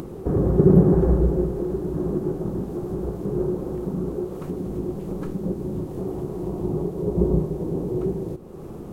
STE-050-quiet rumble thunder
Live recording of a thunderstorm with a long rumble.
recording, rumble, Thunder